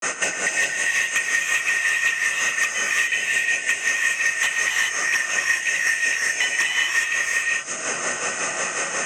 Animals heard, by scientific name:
Boana faber